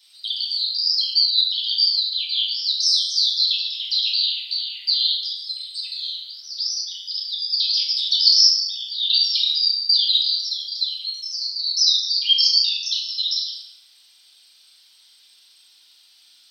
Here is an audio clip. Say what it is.
A dual mono field recording of a skylark singing on the wing. Rode NTG-2 > FEL battery pre-amp > Zoom H2 line in.
alauda-arvensis, bird, ehedydd, field-recording, mono, skylark, song